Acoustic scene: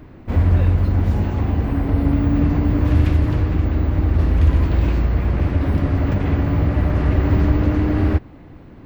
bus